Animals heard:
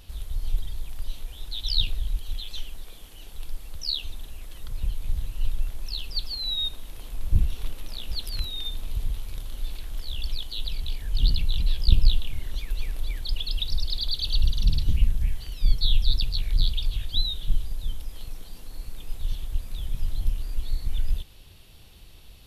Erckel's Francolin, Eurasian Skylark, Hawaii Amakihi